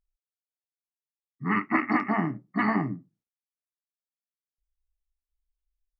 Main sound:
throat clearing